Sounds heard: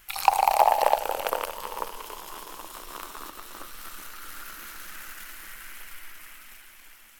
fill (with liquid), liquid